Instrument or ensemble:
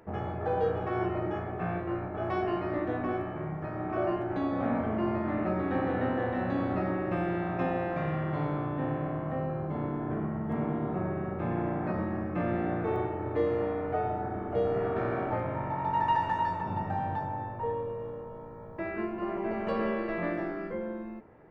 solo piano